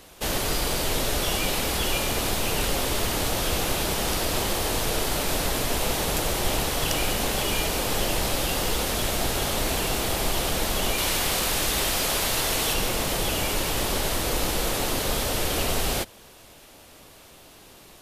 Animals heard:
American Robin